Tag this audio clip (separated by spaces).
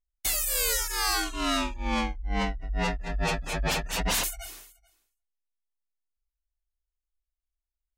120-bpm 2-bars DX-100 FM-synthesis Harsh industrial